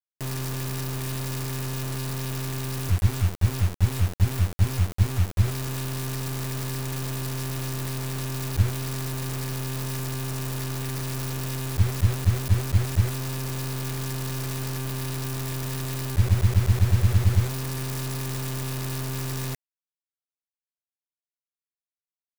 30 seconds of random vibration patterns, can be used to depict a phone's vibration or a vibrator / sex toy.